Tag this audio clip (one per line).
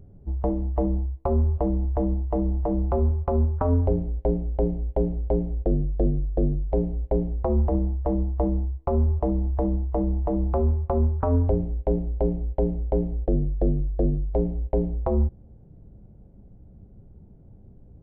Loop
Bass
Stab
Electric-Dance-Music
EDM
Bassline
House
Electro